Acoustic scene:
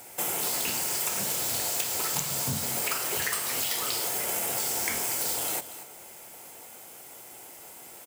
restroom